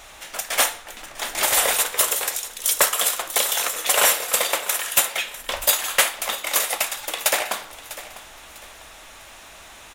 Various sounds from around my kitchen this one being cutlery in the drawer